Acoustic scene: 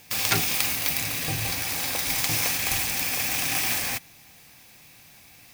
kitchen